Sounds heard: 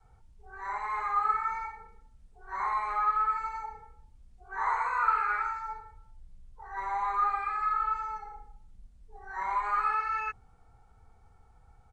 meow, cat, domestic animals and pets, animal